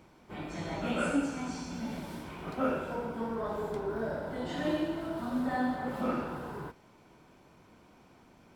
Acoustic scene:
subway station